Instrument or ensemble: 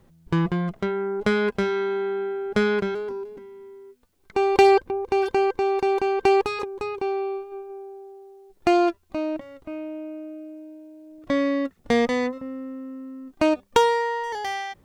acoustic guitar